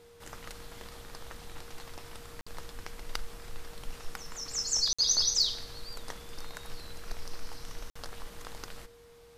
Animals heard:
Black-throated Blue Warbler, Chestnut-sided Warbler, Eastern Wood pewee